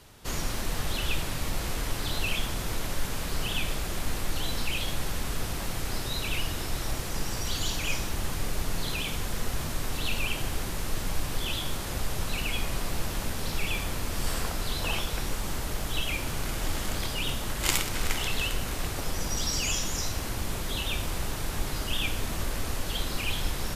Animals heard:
American Redstart, Red-eyed Vireo